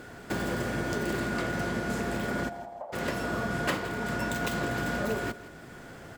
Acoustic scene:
cafe